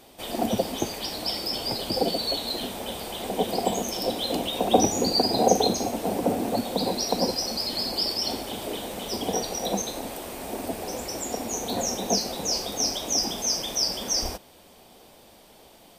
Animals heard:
Brown Woodland-Warbler